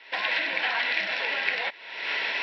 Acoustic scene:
restaurant